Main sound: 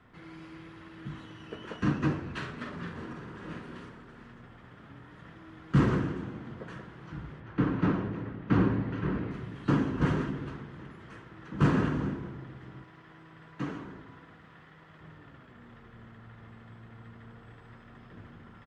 truck